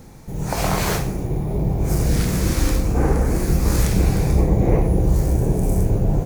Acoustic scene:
elevator